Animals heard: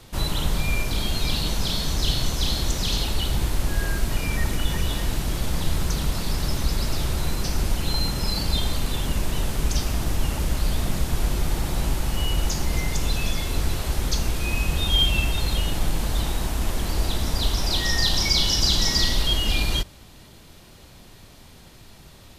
Chestnut-sided Warbler, Hermit Thrush, Ovenbird, Red-eyed Vireo, Yellow-bellied Sapsucker